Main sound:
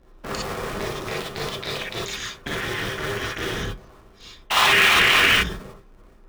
throat clearing